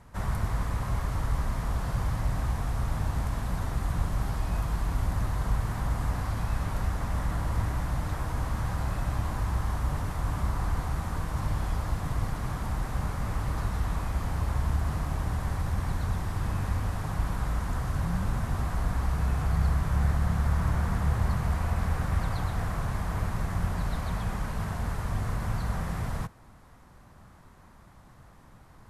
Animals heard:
American Goldfinch